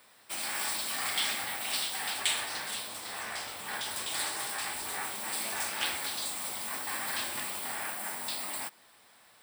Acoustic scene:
restroom